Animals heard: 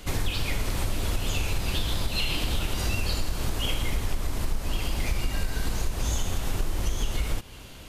Red-eyed Vireo, Scarlet Tanager, Wood Thrush